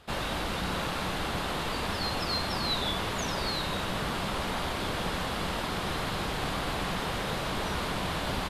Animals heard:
Cabanis's Ground-Sparrow